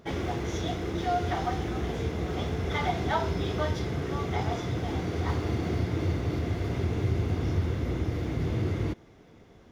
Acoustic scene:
subway